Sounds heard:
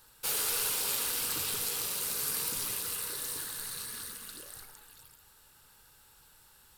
sink (filling or washing), water tap and faucet, domestic sounds and home sounds